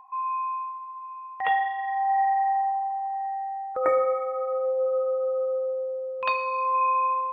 Meditation Bowls
Meditation bowl sound for calmness and spirituality